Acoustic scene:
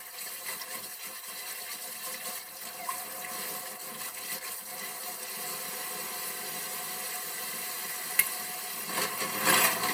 kitchen